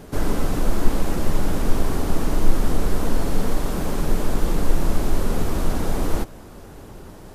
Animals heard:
Black-throated Green Warbler